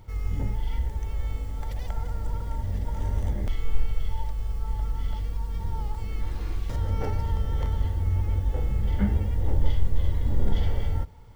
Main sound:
mosquito